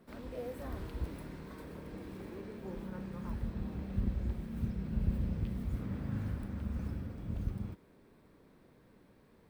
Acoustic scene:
residential area